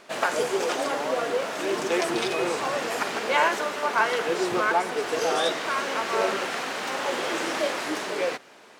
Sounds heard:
crowd, conversation, human group actions, speech, human voice